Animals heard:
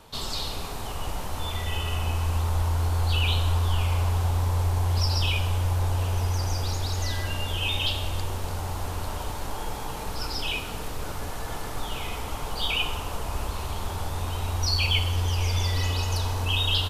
Chestnut-sided Warbler, Eastern Wood pewee, Red-eyed Vireo, Veery, Wood Thrush